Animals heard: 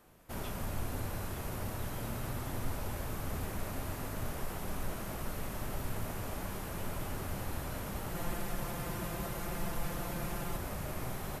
White-crowned Sparrow, unidentified bird